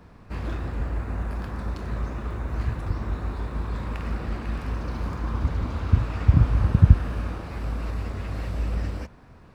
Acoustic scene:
street